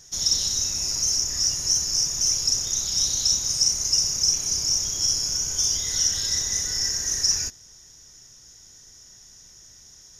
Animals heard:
Dusky-capped Greenlet, Fasciated Antshrike, Piratic Flycatcher, unidentified bird